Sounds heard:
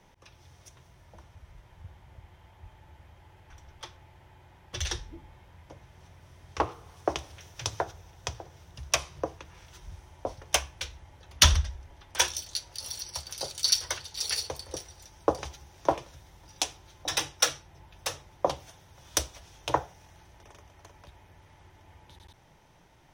door open close, footsteps, keychain, light switch